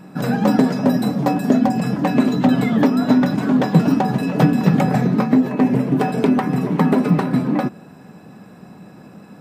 Recorded while walking through Jemaa el-Fnaa on IPhone 4S.